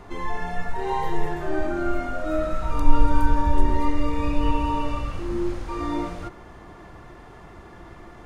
Organ grinder paris2
Here is a street organ recorded in Paris from my 5th. floor balcony on rue Boursault. Very ambient, with reverberation between the buildings but a lovely real space. These sounds worked great in a film I worked on recently. They need cleaning up. There is wind, etc... It's up to you.
orgue, de, field-recording, organ-grinder, barbarie, paris, street-organ